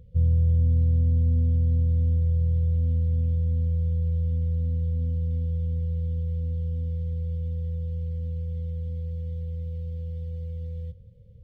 E (4th) string open, A (5th) string 2nd fret. Down strum.